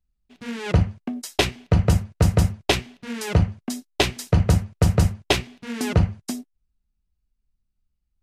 Hip Hop Drum Loop01
Great for Hip Hop music producers.
beat, drum, hip, hop, loop, sample